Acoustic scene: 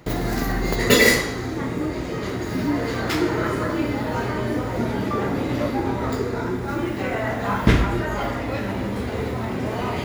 cafe